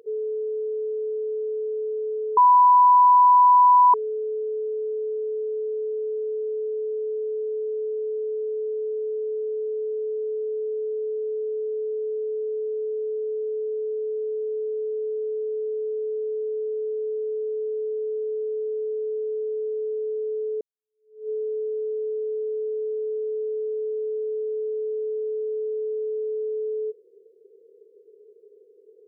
432Hz Sine Wave - 5 minutes
432Hz Solfeggio Frequency - Pure Sine Wave
May be someone will find it useful as part of their creative work :)
tone, gregorian, Pythagoras, solfeggio, frequency, hz